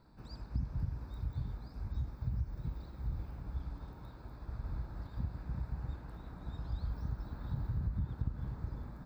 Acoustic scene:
park